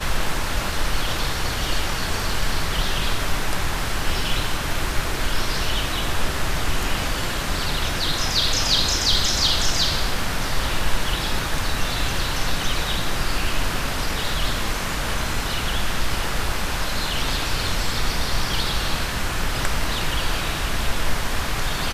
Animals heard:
Ovenbird, Red-eyed Vireo